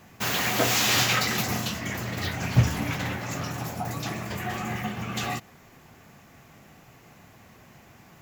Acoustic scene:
restroom